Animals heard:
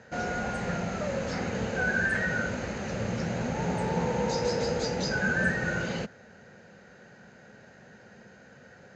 Long-tailed Manakin, Rufous-capped Warbler